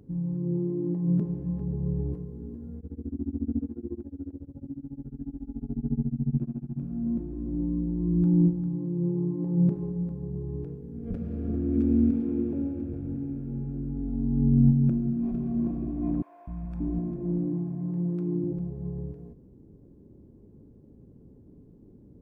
Dark Synth
Some Synth noises I made for a dark house remix.
Dark, elctronic, Cinematic, Free, Ambient, Operator